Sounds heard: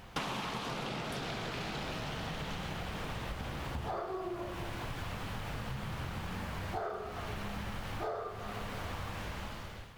rain, dog, water, domestic animals and pets, animal